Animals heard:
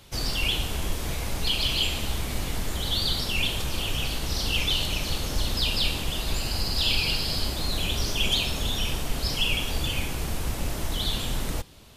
Brown Creeper, Ovenbird, Pine Warbler, Red-eyed Vireo